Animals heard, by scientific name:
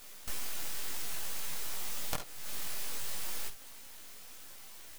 Poecilimon jonicus